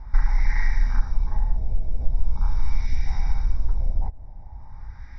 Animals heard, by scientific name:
Boana albopunctata